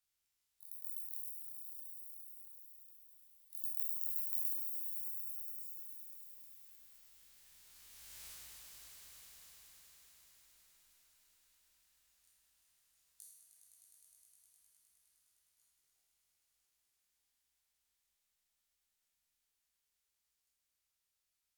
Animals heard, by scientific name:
Barbitistes yersini